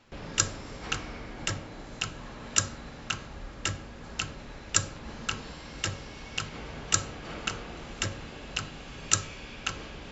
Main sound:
valve